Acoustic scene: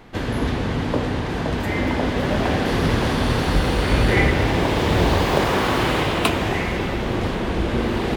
subway station